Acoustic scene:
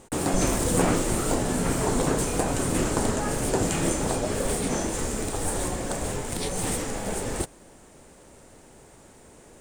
crowded indoor